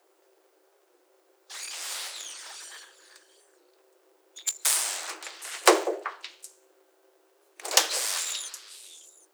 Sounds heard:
microwave oven, domestic sounds and home sounds